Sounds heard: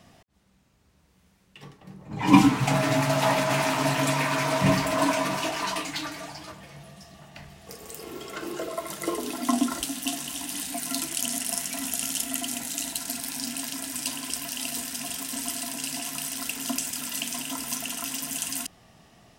running water, toilet flushing